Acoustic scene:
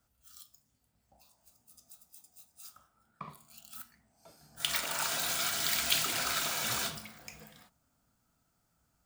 restroom